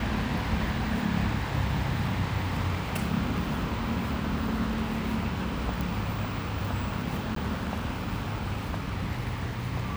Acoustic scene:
street